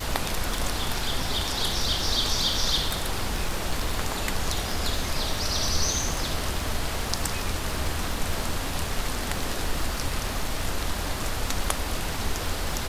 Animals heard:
Black-throated Blue Warbler, Brown Creeper, Ovenbird